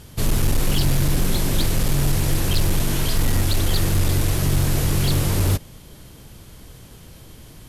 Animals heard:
House Finch